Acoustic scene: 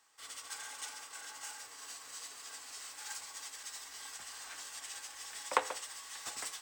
kitchen